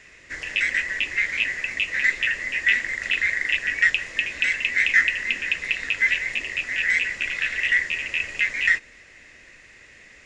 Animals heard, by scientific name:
Boana leptolineata, Leptodactylus latrans, Sphaenorhynchus surdus